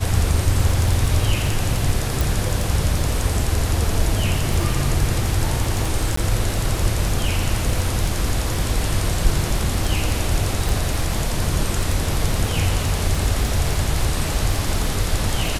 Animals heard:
unidentified bird